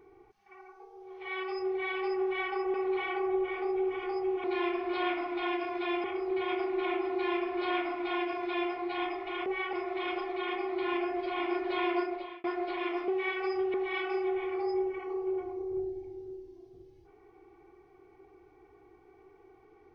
Creaking Metal - Slow
Squealing sound that has been slowed down, creating the effect of a giant metal structure under rapid stress.
This sound is a modification from the sound "Creaking Metal Desk".
Recorded with: Shure SM57 Dynamic Microphone.
Squeaking, Creak, Effect, Movement, Wiggle, Sci-Fi, Squealing, Wobble, Stress, Eerie, Shake, Metal